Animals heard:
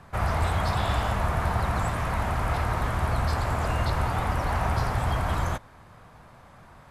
Common Grackle, Red-winged Blackbird, unidentified bird